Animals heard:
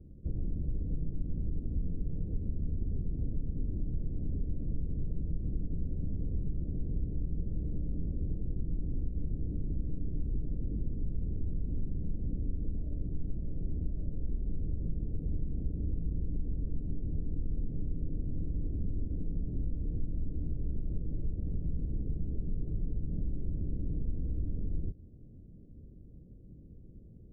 American Crow, Black-throated Green Warbler